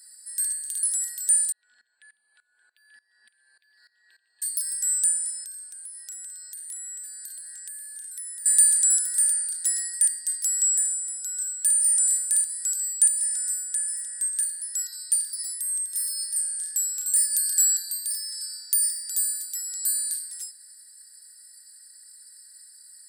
I recorded this sounds by a Sound Blaster Live! I used my Philips SBC 3050 condenser electret microphone. Before uploading, in 2015, I applied a little noise reduction in Audacity software.
wind-chimes, chime, bells, windchimes, chimes, jingle, metallic